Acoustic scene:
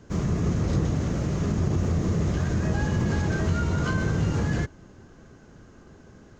subway